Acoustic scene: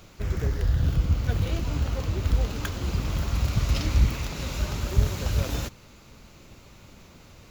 residential area